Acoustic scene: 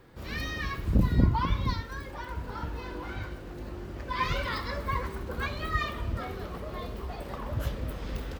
residential area